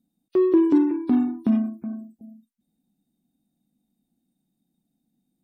game over
completed, game, level, over